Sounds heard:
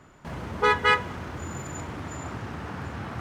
motor vehicle (road), vehicle